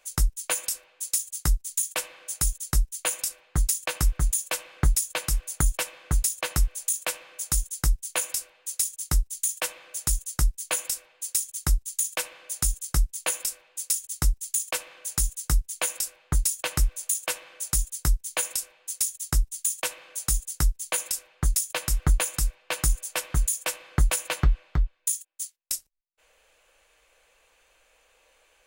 Funky groove 1
This is a 32 bar long hiphop beat with traces of funk and reggae influences in it. The loop has 5 different parts or patterns so to say. The last bar in it contains the samples one by one.
funk, beat, hihat, kick, backbeat, swinging